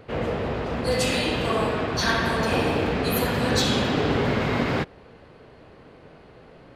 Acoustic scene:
subway station